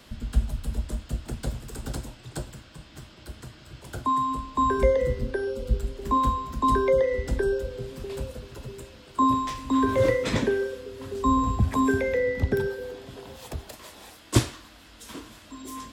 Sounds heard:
footsteps, keyboard typing, phone ringing